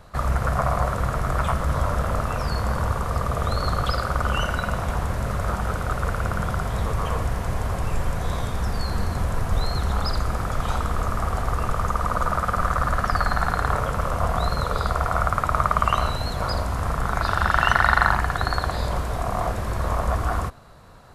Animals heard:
Common Grackle, Eastern Phoebe, Red-winged Blackbird, unidentified bird